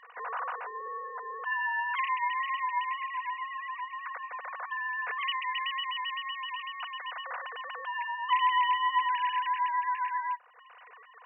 Pentatonic Singing Bowl Scale Demo
A demo of the pentatonic-scale set of singing bowls whose samples are contained elsewhere in this sample pack. Demo is performed and recorded by myself, as are all the other samples in this pack.
The basic scale is demonstrated at a few speeds, and various 'intervals' (seconds, thirds, fourths) are also demonstrated.
Lastly, various patterns/rhythms are demonstrated.
Scale was assembled by myself with old 'cup thado' Himalayan singing bowls in my collection.
music, sacred, tibetan, pentatonic, singing-bowl, bowl, meditation, demonstration